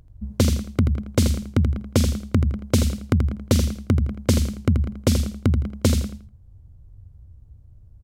TR-606 (Modified) - Series 1 - Beat 08
Beats recorded from my modified Roland TR-606 analog drummachine